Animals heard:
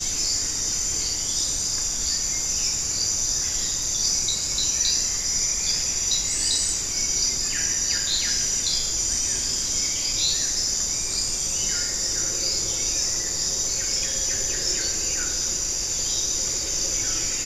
Buff-breasted Wren, Buff-throated Saltator, Plumbeous Antbird, Solitary Black Cacique